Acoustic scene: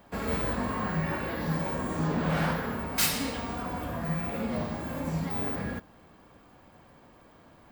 cafe